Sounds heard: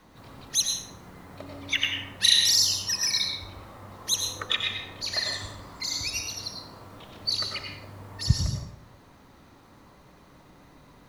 bird vocalization and bird call and bird song, bird, wild animals, animal